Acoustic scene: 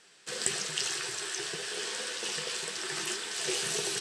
restroom